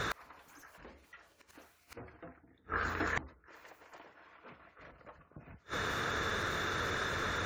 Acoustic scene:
kitchen